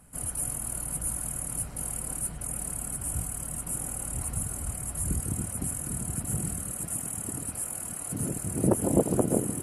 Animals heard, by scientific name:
Atrapsalta furcilla